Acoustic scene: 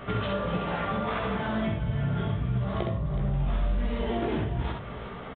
cafe